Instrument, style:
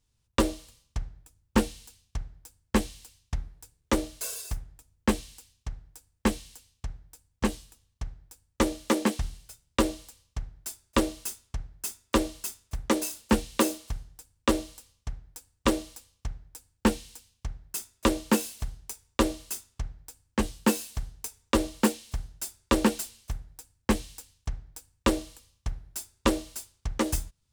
drum kit, rock